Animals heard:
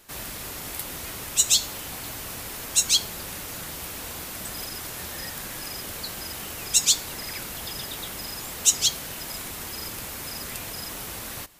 Yellow-spotted Bush Sparrow